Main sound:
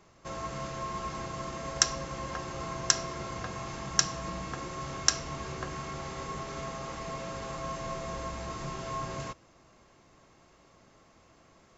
valve